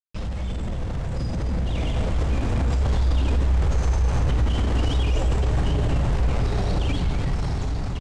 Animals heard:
Gray Catbird, Red-eyed Vireo